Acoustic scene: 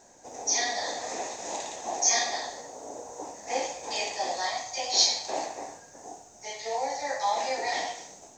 subway